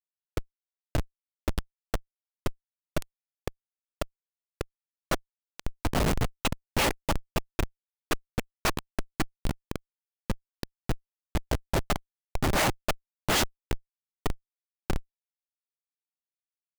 footstep concrete walking running scuff clean concrete dry hard-001
clean, concrete, dry, footstep, hard, running, scuff, step, stone, walking